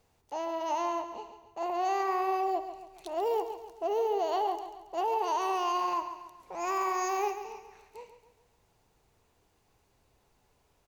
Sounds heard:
speech, human voice